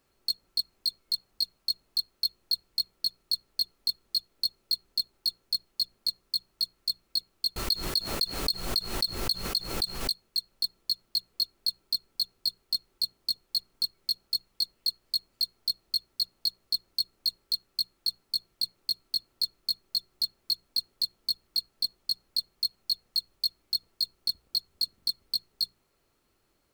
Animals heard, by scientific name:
Loxoblemmus arietulus